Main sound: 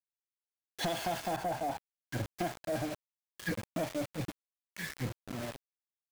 laughter